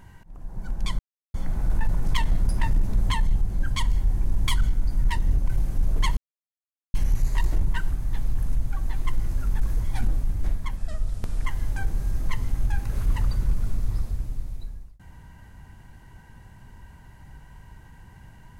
fotja aguait del sabogal
The sound of a coot. Recorded with a Zoom H1 recorder.